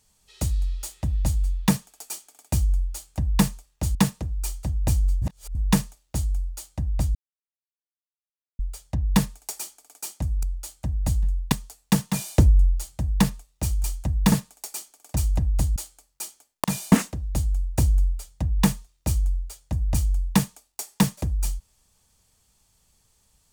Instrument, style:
drum kit, hiphop